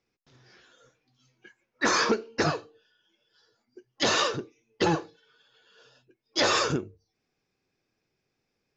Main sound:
cough